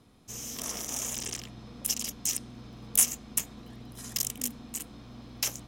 Person drk frm fount
Human drinks from water fountain.
drink, fountain